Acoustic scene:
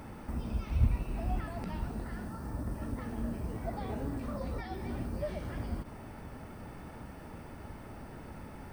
park